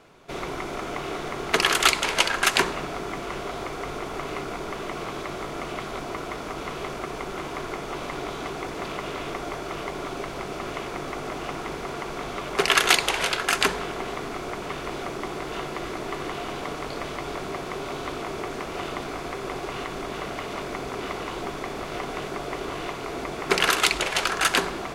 20100320.slide.projector
the fan and mechanical noises made by a slide projector, set to change slides at 10s intervals. Recorded at Centro Andaluz de Arte Contemporaneo, Seville (Spain). Olympus LS10 internal mics
photography, slide, field-recording, machine, mechanical, projector, monotony, automatism, art, boring